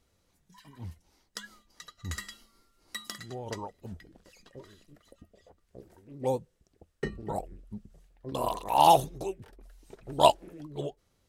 Male Screams
Own personal scream I did for my movie Rain Machine
It's magical to add secretly your own voice to an actor
agony, crazy, fall, falling, fear, pain, screak, scream, squeal, torment, yell